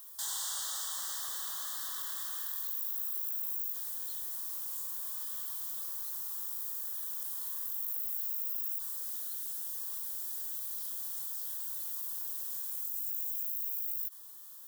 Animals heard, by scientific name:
Metaplastes ornatus